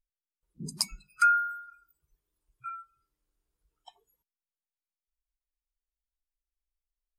Fluorescent lamp start 1
fluorescent tube light starts up in my office. Done with Rode Podcaster edited with Adobe Soundbooth on January 2012
fluorescent, light, office, start, switch